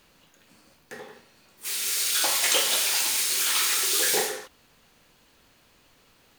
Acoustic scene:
restroom